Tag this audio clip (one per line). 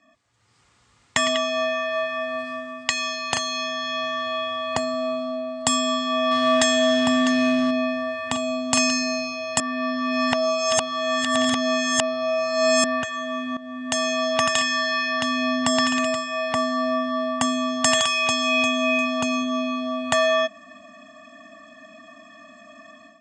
bowl
buddhist
hum
mongolian
monk
overtone
religious
resonance
resonate
sing
singing
tantra
tibetan
tone
undertone
yoga